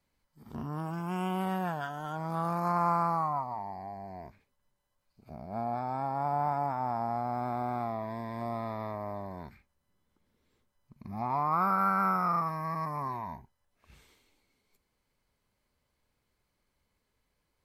Human Cat
Me trying to immitate an angry cat or simliar feline.